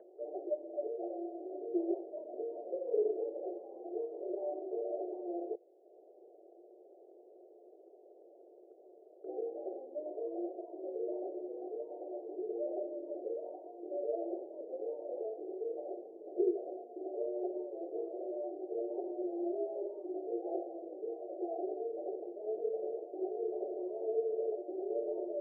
music cuban band live ext
live band recorded with H2 on table maybe 30ft from band, so some exterior resonance off wall that curved around terrace where they played